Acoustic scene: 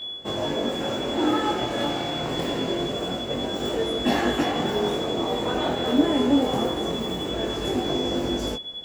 crowded indoor